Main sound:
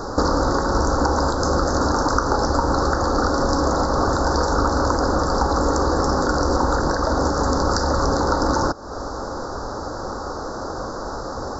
pump